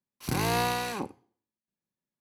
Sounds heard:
drill, power tool, tools